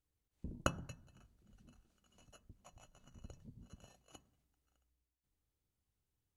stone on stone
stone dragging on stone
grinding, concrete, stone